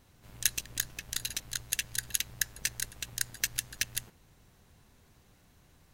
Me shaking a pedometer (human stride counting device) at different rates. Separate and splice as needed for all those gripping hollywood action scenes in which the hero or villain has a step counter on.